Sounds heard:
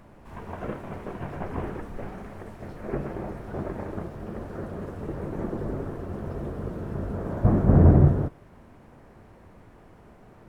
thunder, thunderstorm